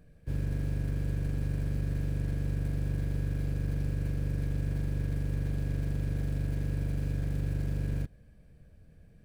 Refreg Start - long -stop
An old refrigerator starts, working and stops.